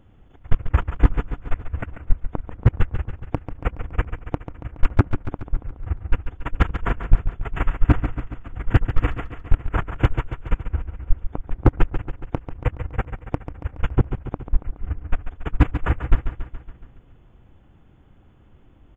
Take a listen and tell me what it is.
texture minimal pattern 001
Processed texture. Feels more like a pattern.